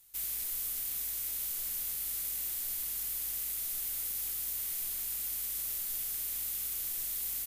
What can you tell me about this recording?
This is just static noise. Recorded from radio station web stream that has not started it's program yet, but the stream is up. Normalized to about -10 dB with audacity.